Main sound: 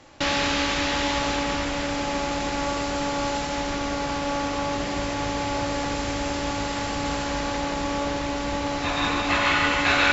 fan